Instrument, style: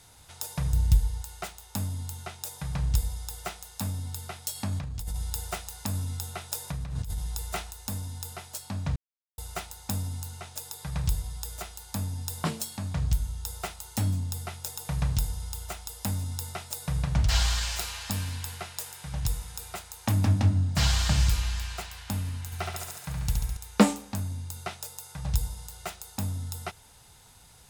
drum kit, latin